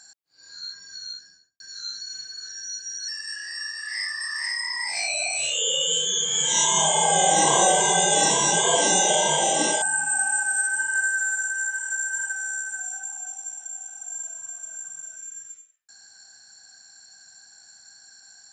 Tone Shift
Swelling/morphing bright metallic sound. "Swirling" character with vocal-like moving lower formants
bright, voice, swirl, metallic, swell